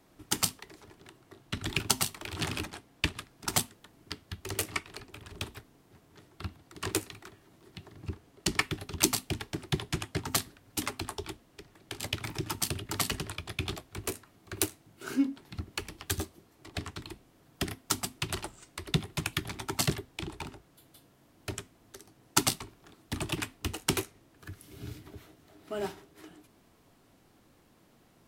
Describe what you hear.
clavier mécanique
Mecanic Keyboard recorded with a TBones SC 440
clic, computer, keyboard, mecanic, SF, tech, technologie